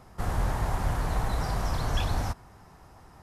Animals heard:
American Goldfinch